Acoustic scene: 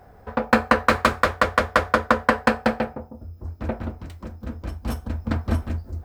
kitchen